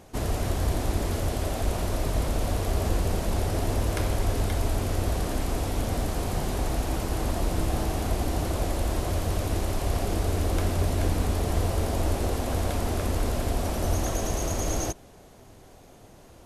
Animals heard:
Downy Woodpecker